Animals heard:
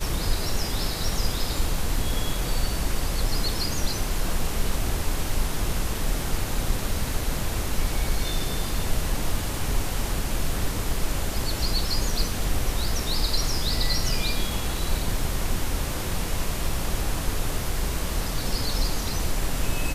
Common Yellowthroat, Golden-crowned Kinglet, Hermit Thrush, Magnolia Warbler